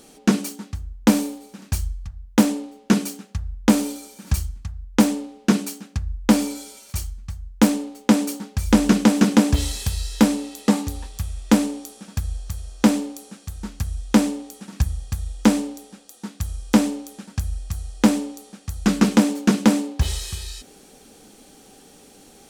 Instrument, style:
drum kit, funk